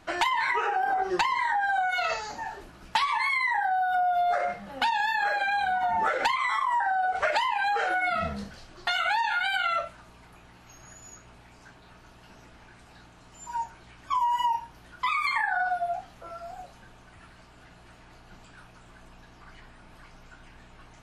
4Dogs Howl
This is a digital field recording of my four dogs crying and howling. I used an Olympus Digital Voice Recorder VN-6200PC
bulldog, howl, poodle, whine